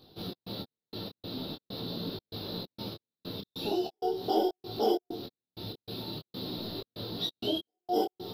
Feb 2 2016 Howler Monkey Yucatan Mexico
Recorded audio of a Howler Monkey in the Yucatan Peninsula in Mexico. As their name suggests, vocal communication forms an important part of their social behavior. They each have an enlarged basihyal or hyoid bone which helps them make their loud vocalizations. Group males like the one you hear in this recording generally call at dawn and dusk, as well as interspersed times throughout the day. I recorded this one at dusk. The main vocals consist of loud, deep guttural growls or "howls". Howler monkeys are widely considered to be the loudest land animal. According to Guinness Book of World Records, their vocalizations can be heard clearly for 3 mi (4.8 km). The function of howling is thought to relate to intergroup spacing and territory protection, as well as possibly to mate-guarding.
Howler, Mexico